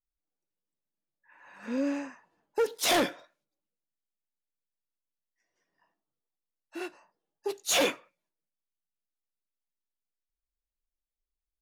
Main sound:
sneeze